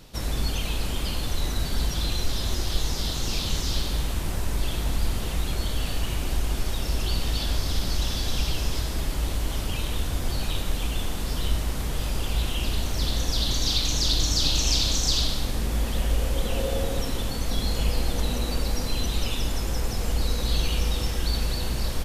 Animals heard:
Eastern Wood pewee, Indigo Bunting, Ovenbird, Red-eyed Vireo, Winter Wren